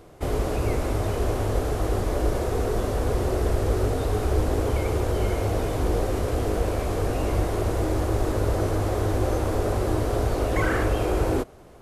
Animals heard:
Red-bellied Woodpecker